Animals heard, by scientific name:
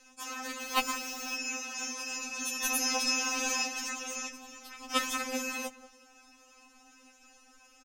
Hapithus saltator